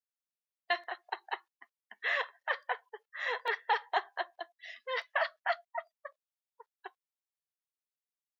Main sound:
laughter